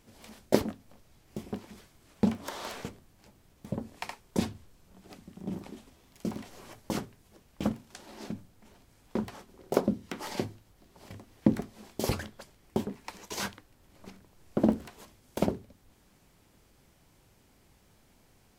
wood 14b lightshoes shuffle
Shuffling on a wooden floor: light shoes. Recorded with a ZOOM H2 in a basement of a house: a large wooden table placed on a carpet over concrete. Normalized with Audacity.
footsteps, step, steps, footstep